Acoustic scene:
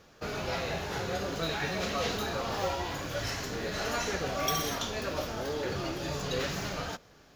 crowded indoor